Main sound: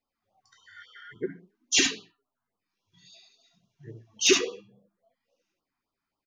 sneeze